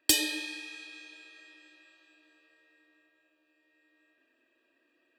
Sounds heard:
crash cymbal, cymbal, percussion, musical instrument, music